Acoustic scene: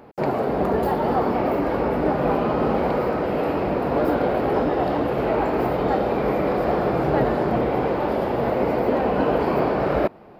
crowded indoor